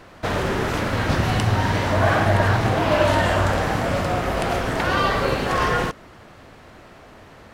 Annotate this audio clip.
collab-20220510 PistesRoquetes Transit Humans Football Nice Complex
Urban Ambience Recording in collab with La Guineueta High School, Barcelona, April-May 2022. Using a Zoom H-1 Recorder.
Complex, Football, Humans, Nice, Transit